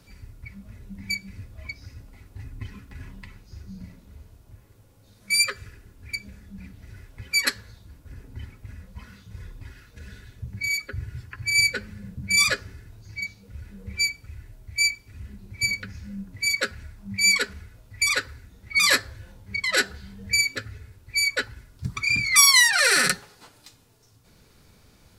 Door Sqeeks 2
This is squeaks from a wooden cabinet door.
Squeak, Metal, Door, Long